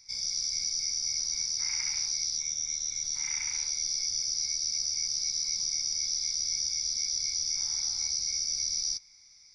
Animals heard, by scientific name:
Boana albopunctata